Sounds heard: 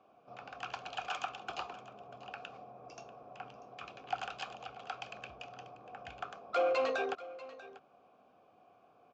keyboard typing, phone ringing